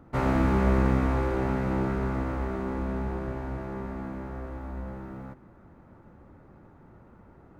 Mechanical synth swell FX pad.
Kinda dark undertones with a bit of distortion.